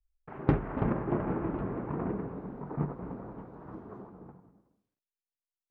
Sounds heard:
thunder, thunderstorm